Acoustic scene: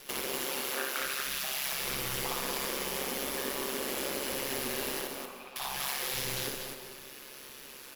restroom